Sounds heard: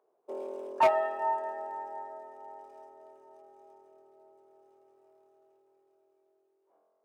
piano, keyboard (musical), musical instrument, music